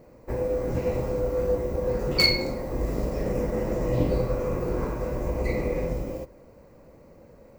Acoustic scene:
elevator